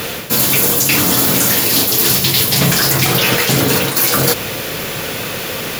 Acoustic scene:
restroom